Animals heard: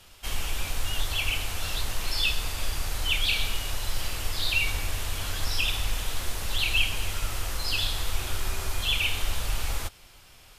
Hermit Thrush, Red-eyed Vireo